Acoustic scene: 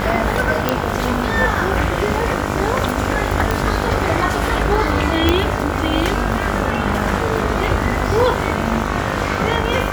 crowded indoor